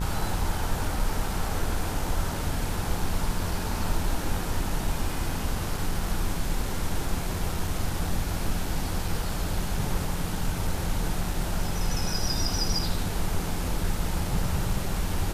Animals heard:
Hermit Thrush, Yellow-rumped Warbler